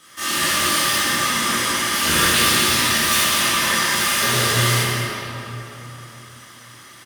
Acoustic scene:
restroom